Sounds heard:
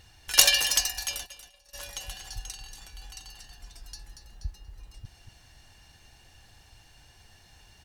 wind chime, chime, bell